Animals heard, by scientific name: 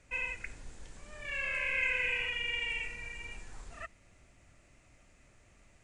Leptodactylus podicipinus, Physalaemus albonotatus